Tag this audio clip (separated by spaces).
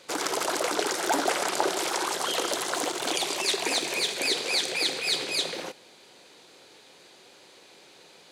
ambiance field-recording fountain park water